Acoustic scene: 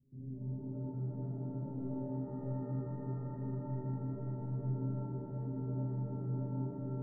park